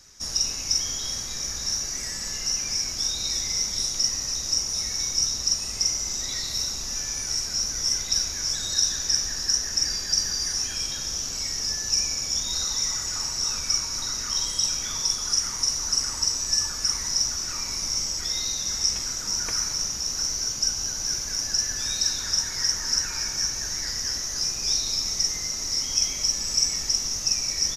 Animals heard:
Buff-throated Woodcreeper, Hauxwell's Thrush, Long-winged Antwren, Piratic Flycatcher, Thrush-like Wren